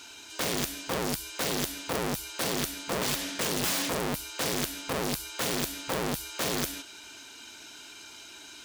Electronic rock - Red-ox P4 Rhythm drum 03.Mixed, compressed & limited.